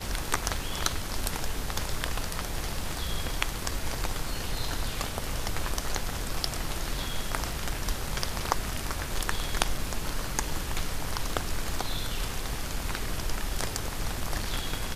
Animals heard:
Blue-headed Vireo